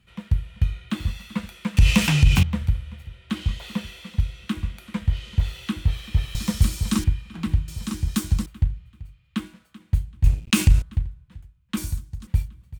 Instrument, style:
drum kit, funk